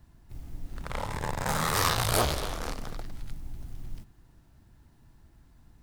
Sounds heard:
zipper (clothing), domestic sounds and home sounds